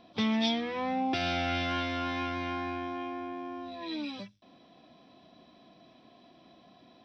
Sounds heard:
guitar, plucked string instrument, musical instrument, music